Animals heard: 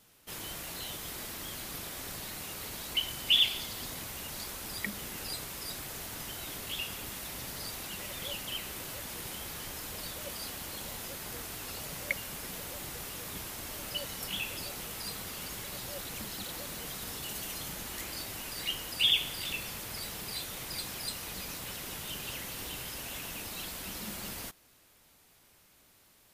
Common Bulbul, Little Bee-eater